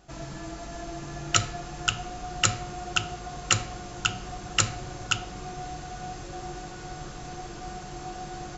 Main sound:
valve